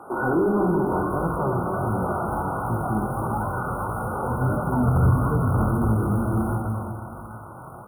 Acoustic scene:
park